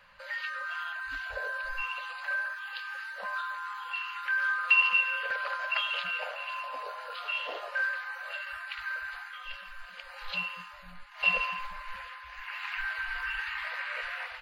Mike's Afternoon In Suburbia - Wind Chimes Enveloped
windchimes with some birds near the end. I lost the foam head for the mic... it's kind of relaxing, I'm sure with some editing it could sound better ..
9:00am outside my neighboors house.
oriental, ambient, wind, chimes, meditation, zen